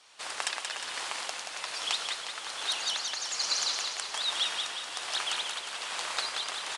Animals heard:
Chestnut-sided Warbler, Red-eyed Vireo